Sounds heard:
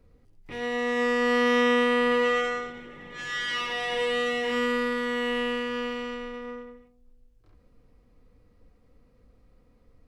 bowed string instrument, musical instrument, music